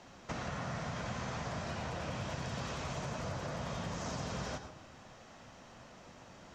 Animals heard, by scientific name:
Tettigettalna argentata